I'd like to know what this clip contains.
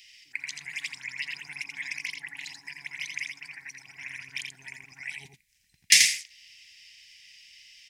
Gargle Then Spit
Couldnt find a gargling sound that fit a more comedic vibe, so i made one myself. Hope others can find it useful. used a microphone and water, then spat in a sink.
Then, water, sounds, sound, bathroom, spit, gargle